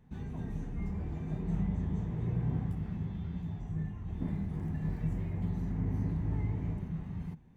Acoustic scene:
bus